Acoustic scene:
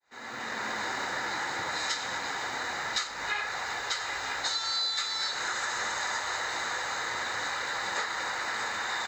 bus